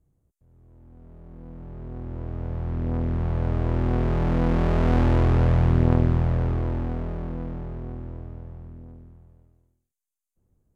Troubleshooting the envelopegenerator of LMMS.
Attack/Decay at max values (~10 is a bit short...)
Envelope, lmms, Sawtooth